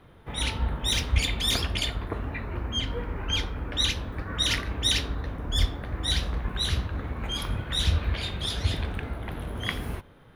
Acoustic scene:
residential area